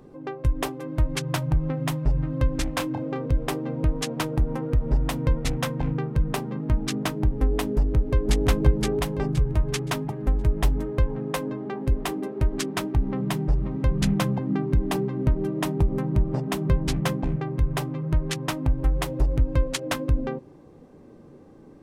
Duality - Minimalist Instrumental for Podcasts & Videos
"Duality" is a minimalist instrumental track that captivates listeners with its repeating melody and gradual build in intensity. The simplicity of the composition doesn’t diminish its emotional power; instead, it creates a hypnotic effect that draws the audience into the heart of your content.
Its repetitive and understated style seamlessly integrates with other audio or visual elements, enhancing the mood without overshadowing your message.
Imagine pairing "Duality" with visuals like a city skyline split between progress and decay. The track's minimalist sound highlights the emotional complexity of such imagery, creating a thought-provoking experience for your audience.
FAQs:
Can I use the music in my video game or app?
Absolutely!
Can I remix or adapt the music?
Make "Duality" the backdrop of your next creative project, and let its minimalist charm amplify your message.
How Can YOU Help?
First of all, I am humbled and honoured that you find my music inspiring for your project.
minimalist, repetitive, movie, cinematic, atmospheric, podcast, ambient, reflective, music, background-music, soundscape, hypnotic, instrumental, mood-music